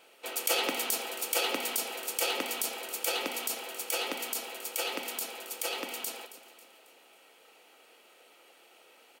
Space Tunnel 9
beat, dance, electronica, loop, processed